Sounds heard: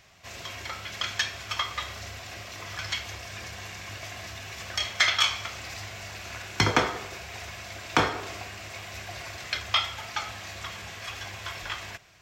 running water